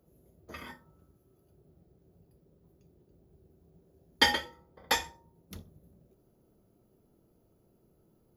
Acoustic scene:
kitchen